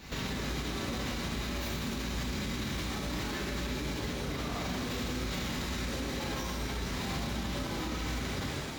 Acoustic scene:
cafe